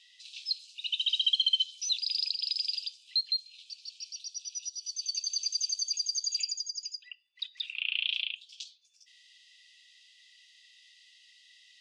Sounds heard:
chirp and tweet, bird vocalization and bird call and bird song, bird, wild animals, animal